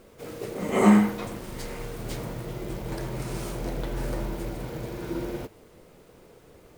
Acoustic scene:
elevator